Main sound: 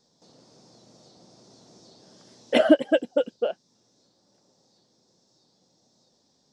cough